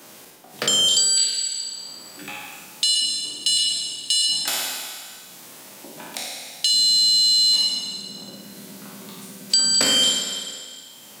When you select the program on my dishwasher, there is this cool bip. A retro sci-fi vibe.